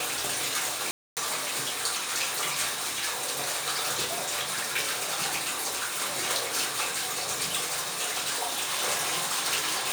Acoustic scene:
restroom